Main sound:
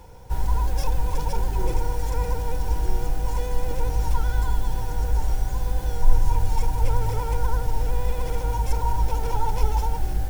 mosquito